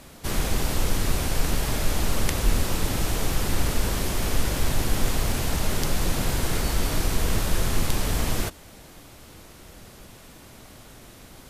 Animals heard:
Black-throated Green Warbler